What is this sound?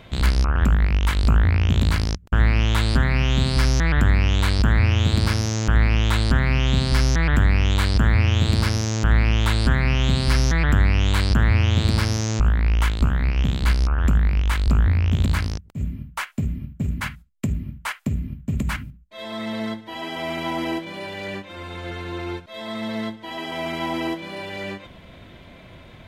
dubstep bass
drum and bass with some synth and electronic stuff